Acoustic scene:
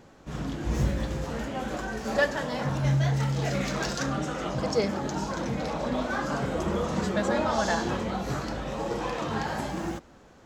crowded indoor